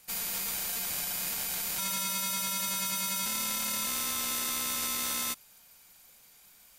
A 3,5 minute sample of my broken SVEN headphones lo-fi sound. Thought it might be useful for someone.
Recorded with headphone mic in Adobe Audition on my laptop with an addition of compression and EQ.